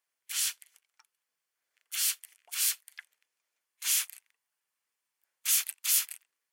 Sprayer zilch single and twice.
Mic: Pro Audio VT-7
ADC: M-Audio Fast Track Ultra 8R
zilch, water